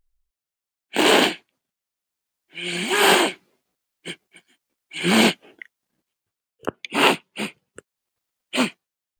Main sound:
sniff